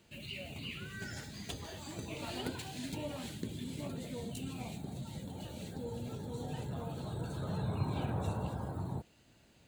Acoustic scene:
park